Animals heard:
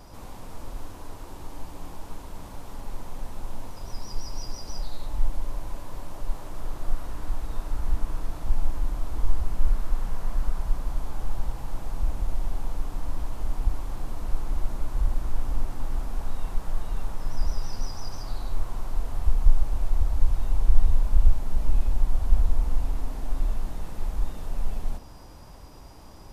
Blue Jay, Yellow-rumped Warbler